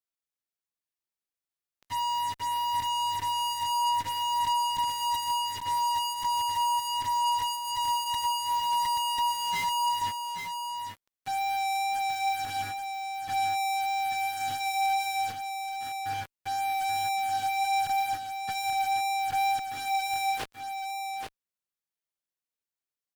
Crystal Symphony. Sinfonia Delicada
Sliding my dry fingers through a wet, glass cup of water half full.
fingering, glass, Glass-of-water, vibration, vibrator